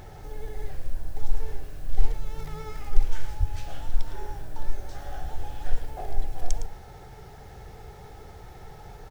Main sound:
mosquito